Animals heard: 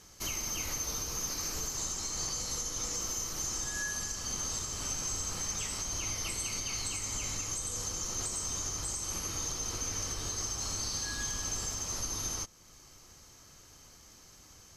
Cinereous Tinamou, Gray-fronted Dove, White-winged Becard, unidentified bird